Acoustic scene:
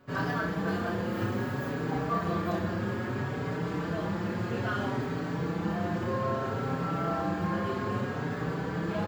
subway